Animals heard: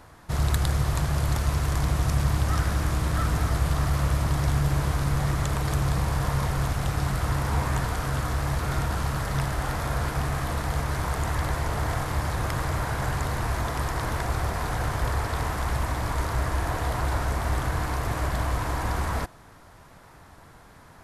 American Crow